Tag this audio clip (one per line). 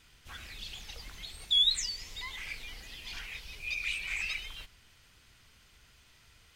ambiance
autumn
birds
nature
pond